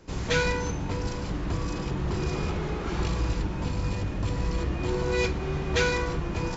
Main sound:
slide rail